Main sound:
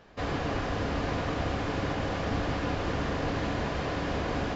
fan